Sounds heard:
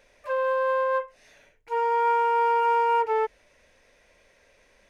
wind instrument and woodwind instrument, musical instrument, music